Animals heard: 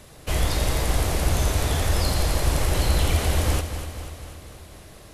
Gray Catbird